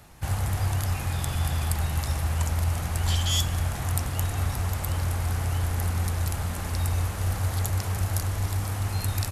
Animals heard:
Blue Jay, Common Grackle, Red-winged Blackbird